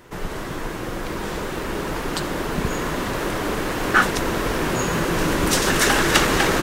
The recording was made on April 13th, 2008 in Butano State Park, San Mateo County, California, USA.